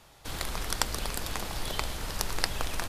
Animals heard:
Red-eyed Vireo